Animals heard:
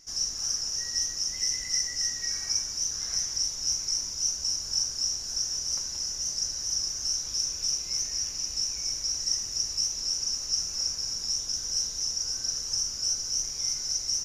Black-faced Antthrush, Fasciated Antshrike, Hauxwell's Thrush, Mealy Parrot, Pygmy Antwren, Thrush-like Wren